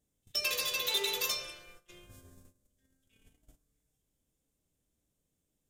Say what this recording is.
short fragment of African music played with kora, an harp-like West African instrument:
Recorded with Soundman OKM mics into PCM M10 recorder. Equalized and normalized